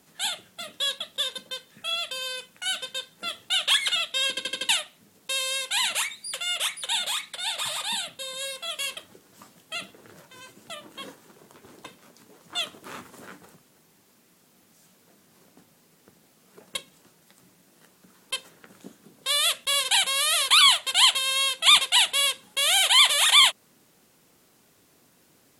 Our dog was playing with one of these squeaky toys.
puppy, dog, field-recording